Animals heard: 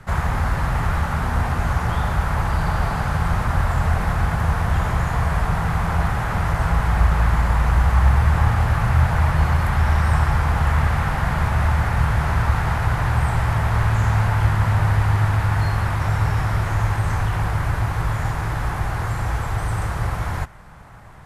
Eastern Towhee, unidentified bird